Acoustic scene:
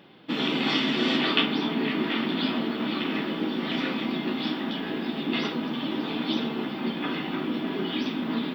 park